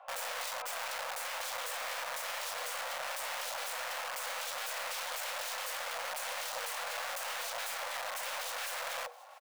"Electronic Harp" music track
loop, rave, club, drum, techno, kick, sound, percussion-loop, bass, effect, beat, lead, ableton-live, pan, dance, house, music, ambient, electro, trance, synth, electronic